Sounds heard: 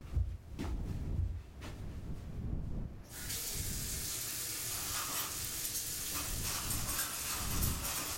cutlery dishes, footsteps, running water